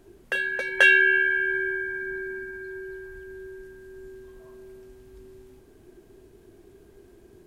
ships-bell
I recorded the sound of this ship's bell at friends' homes.
shipsbell, ding, naval, maritime, field-recording, sailing, nautical, bell